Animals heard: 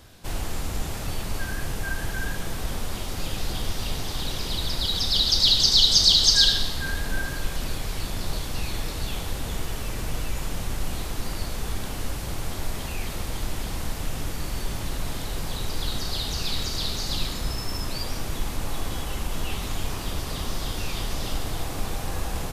Black-throated Green Warbler, Blue Jay, Eastern Wood pewee, Ovenbird, Veery